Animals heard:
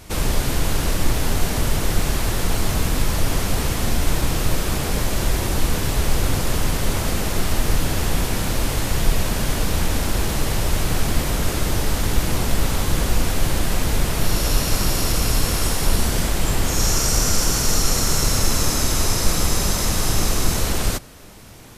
Red Squirrel